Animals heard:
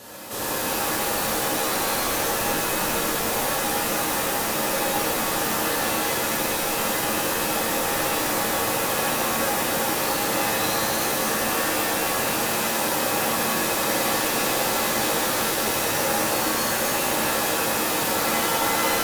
American Crow, Black-throated Green Warbler, Eastern Wood pewee, Ovenbird